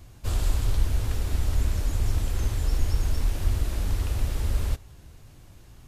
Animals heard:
Black-and-white Warbler